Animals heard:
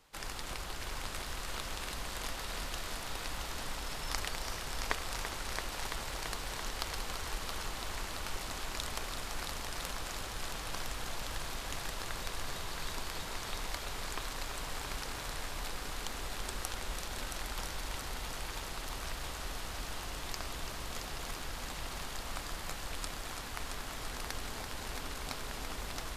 Black-throated Green Warbler